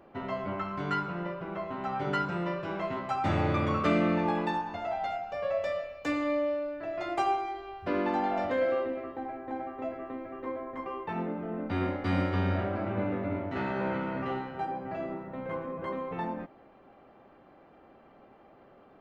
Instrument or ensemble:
solo piano